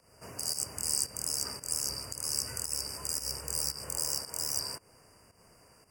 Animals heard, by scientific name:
Eumodicogryllus bordigalensis